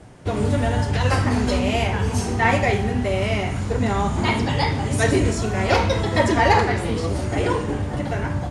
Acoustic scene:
restaurant